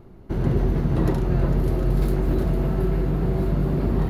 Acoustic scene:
subway